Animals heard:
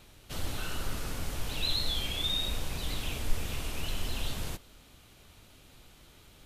American Crow, Eastern Wood pewee, Red-eyed Vireo, Scarlet Tanager